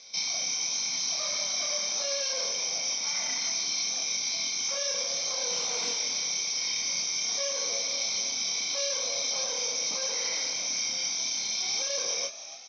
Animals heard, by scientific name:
Boana albopunctata, Physalaemus cuvieri